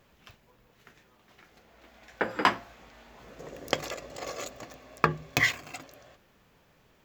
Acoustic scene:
kitchen